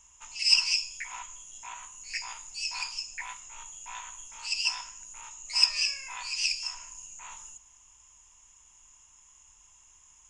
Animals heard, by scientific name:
Dendropsophus minutus, Physalaemus albonotatus, Pithecopus azureus, Scinax fuscovarius